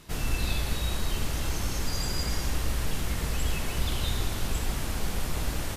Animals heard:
Black-throated Green Warbler, Hermit Thrush, Swainson's Thrush